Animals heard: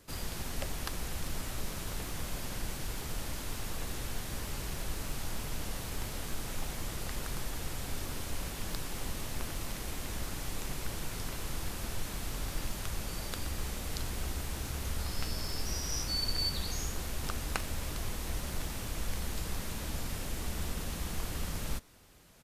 Black-throated Green Warbler